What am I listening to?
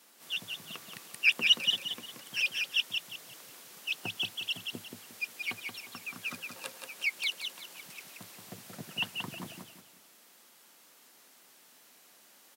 A short recording of our chickens, when they were little.
birds, chick, chickens